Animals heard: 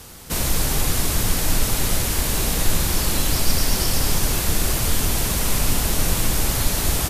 Black-throated Blue Warbler